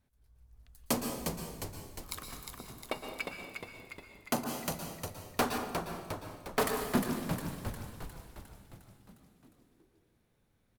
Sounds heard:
wood